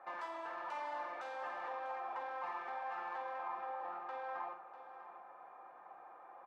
short piano piece played in Garagband. which i then added some reverb to with Argeiphontes Lyre by Tom Erbe.